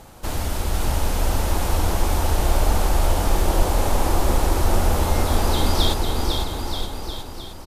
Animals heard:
Ovenbird